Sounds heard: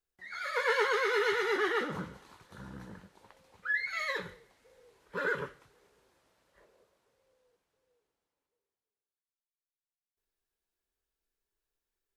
livestock and farm animals and working animals, animal